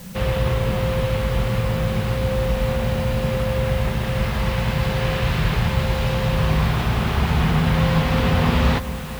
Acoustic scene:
elevator